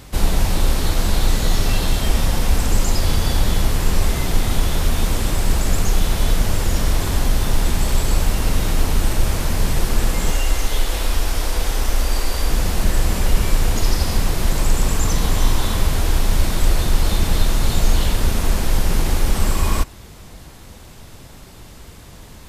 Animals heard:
Black-capped Chickadee, Black-throated Green Warbler, Hermit Thrush, Ovenbird